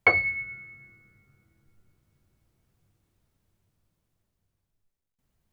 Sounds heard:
piano, keyboard (musical), musical instrument, music